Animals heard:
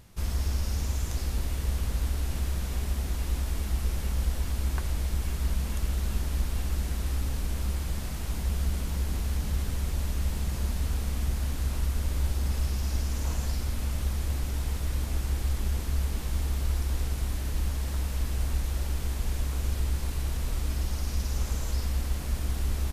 Northern Parula